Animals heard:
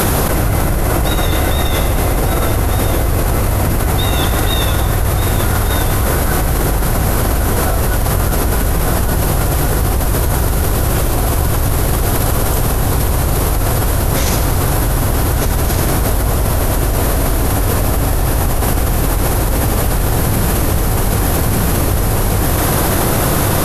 Blue Jay